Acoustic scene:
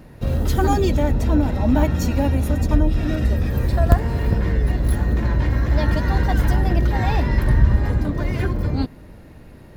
car